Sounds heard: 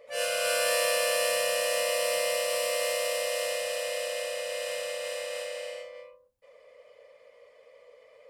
harmonica, musical instrument, music